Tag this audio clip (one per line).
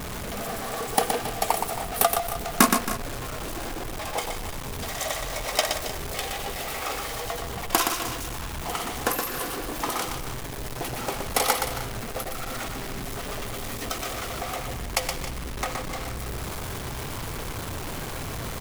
hardware
hardware-store
heavy
hit
many-of-the-same-things
metal
plastic
steel
tumble